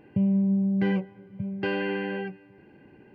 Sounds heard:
electric guitar, guitar, plucked string instrument, musical instrument, music